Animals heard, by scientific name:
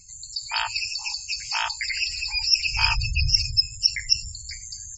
Dendropsophus minutus, Dendropsophus nanus, Pithecopus azureus, Scinax fuscovarius